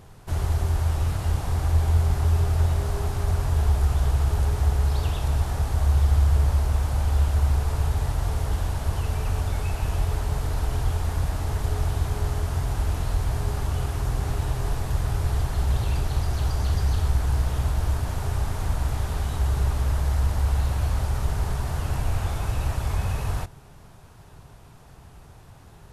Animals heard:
Ovenbird, Red-eyed Vireo